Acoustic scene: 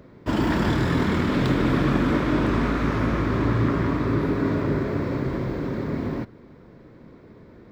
residential area